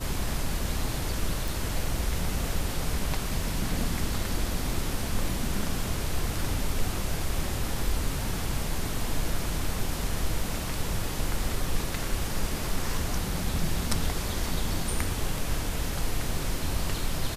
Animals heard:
Ovenbird